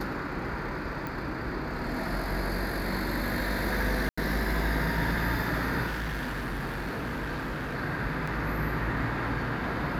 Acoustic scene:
street